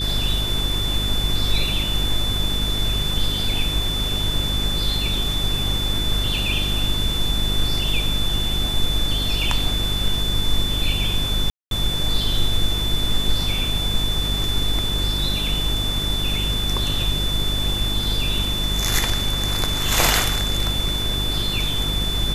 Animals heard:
Red-eyed Vireo